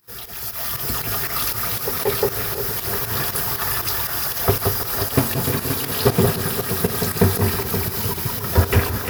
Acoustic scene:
kitchen